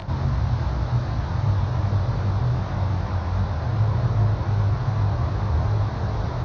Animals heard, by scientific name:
Magicicada cassini